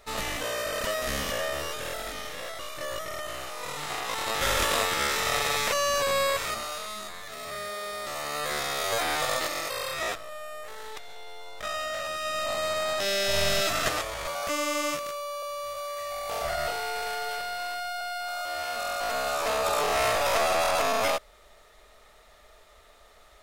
05 Me at the intensive stereocare after treatment by Dr. Stereo Phil
All systems halted (slowly developing glitch)
useless, noise-dub, noise, silly, glitch, mangled, nifty